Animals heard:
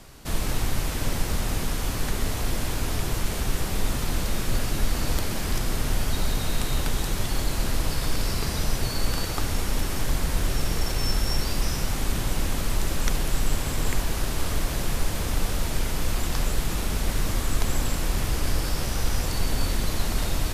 Black-throated Green Warbler, Golden-crowned Kinglet, Winter Wren